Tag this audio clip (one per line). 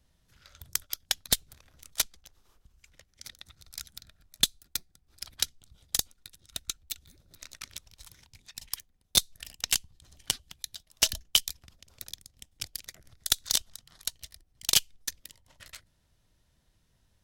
toy
clatter
magnetic
clacking